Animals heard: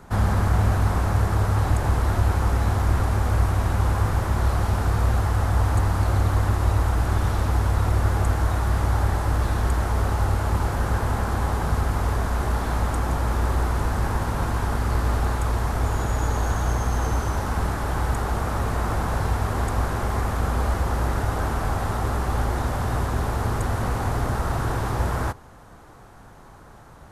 Downy Woodpecker